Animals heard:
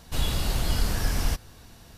Hermit Thrush, Northern Parula, Red-winged Blackbird